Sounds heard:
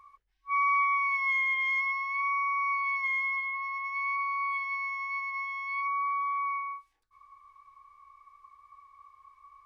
wind instrument and woodwind instrument, musical instrument, music